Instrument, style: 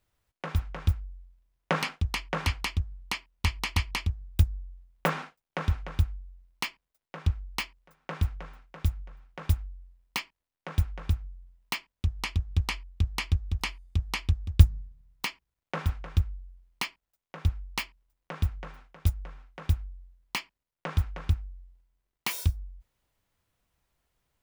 drum kit, hiphop